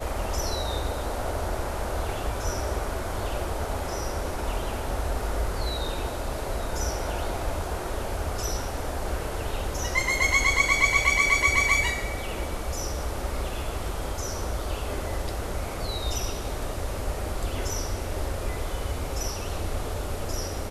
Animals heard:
Eastern Kingbird, Pileated Woodpecker, Red-eyed Vireo, Red-winged Blackbird